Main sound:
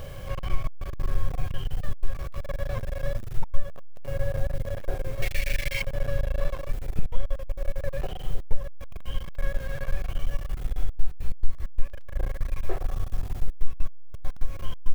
mosquito